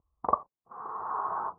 A checkpoint being created. Used in POLAR.